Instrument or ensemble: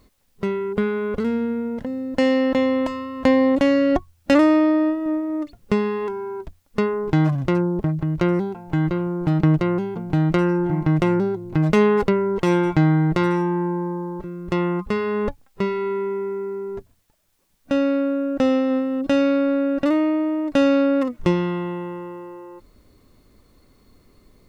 acoustic guitar